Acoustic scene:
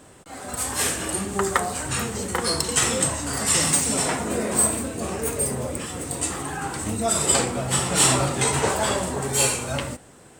restaurant